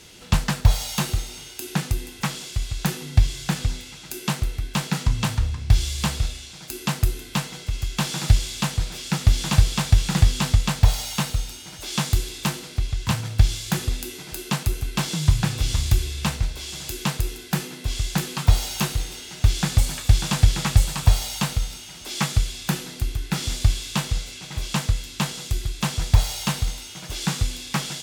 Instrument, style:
drum kit, afrobeat